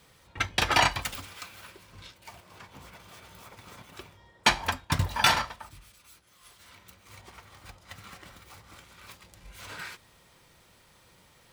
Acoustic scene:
kitchen